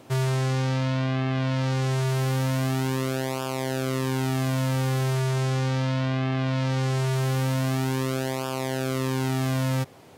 Soundsample from the Siel Opera 6 (Italy, 1982)
used for software samplers like halion, giga etc.
Sounds like the 8bit-tunes from C64
Note: C3